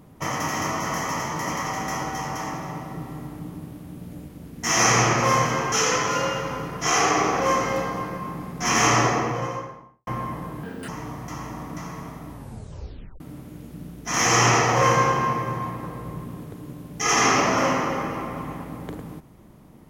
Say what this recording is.
Creaking Metal
The sounds of metal creaking
Creak, Creaking, Metal